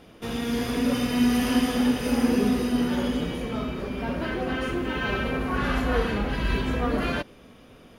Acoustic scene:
subway station